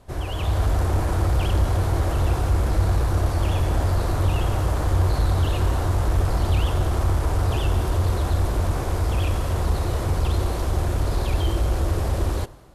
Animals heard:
Red-eyed Vireo